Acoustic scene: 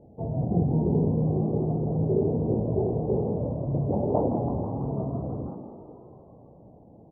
cafe